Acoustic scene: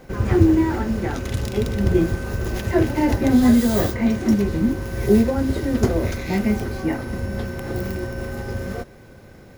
subway